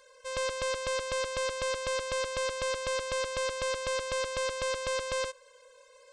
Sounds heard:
alarm